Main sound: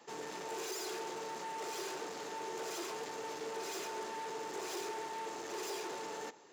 slide rail